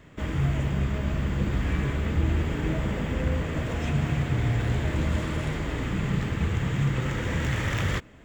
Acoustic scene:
street